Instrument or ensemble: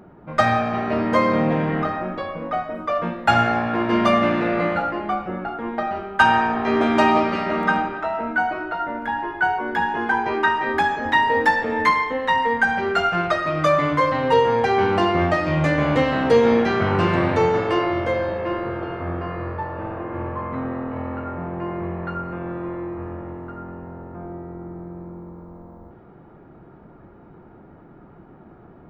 solo piano